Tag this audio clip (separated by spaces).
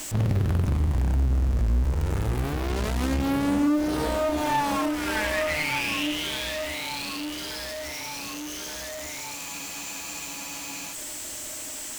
digital future sfx weird acid soundeffect fx sound-design electronic sci-fi synth freaky